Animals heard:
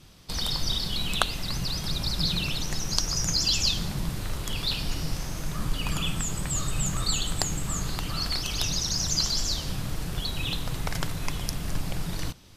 American Crow, Black-and-white Warbler, Black-throated Blue Warbler, Chestnut-sided Warbler, Mourning Warbler, Red-eyed Vireo, Yellow-rumped Warbler